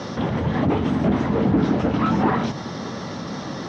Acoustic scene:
bus